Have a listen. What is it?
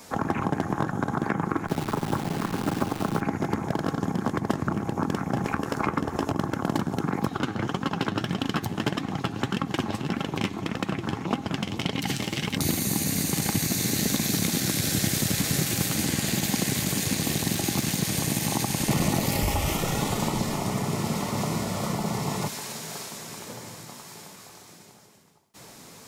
Coffeemaker making coffee and spilling it
A moka pot making coffee and spilling it
coffee, coffeemaker, coffee-pot, spill